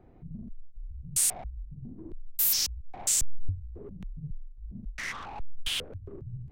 Random Fliter Noise
Random noises from Sylenth 1 adjust your headphones